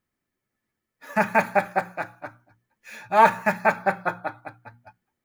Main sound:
laughter